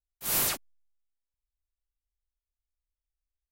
Attack Zound-68
A burst of noise suitable for clicks'n'cuts music. This sound was created using the Waldorf Attack VSTi within Cubase SX.
electronic, soundeffect